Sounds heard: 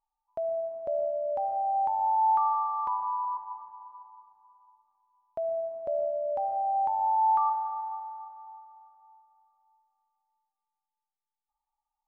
alarm